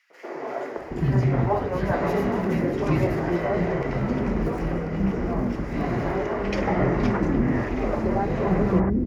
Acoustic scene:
crowded indoor